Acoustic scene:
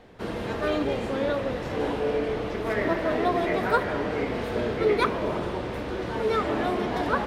crowded indoor